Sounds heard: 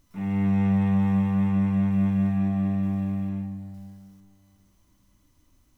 bowed string instrument, musical instrument, music